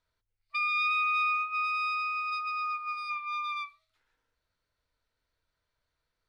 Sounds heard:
wind instrument and woodwind instrument, musical instrument, music